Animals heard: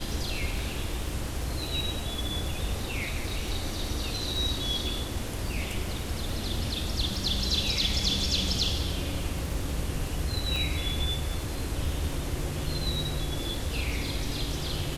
Black-capped Chickadee, Ovenbird, Red-eyed Vireo